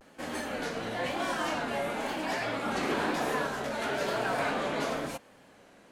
This recording is done with the roalnd R-26 on a trip to barcelona chirstmas 2013.